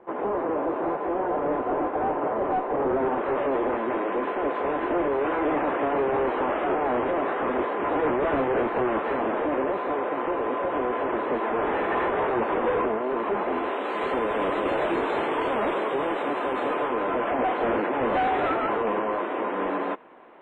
allmost there
Staying just outside of a station's frequency picking up a lot of different frequencies and some morse codes recorded on the AM band.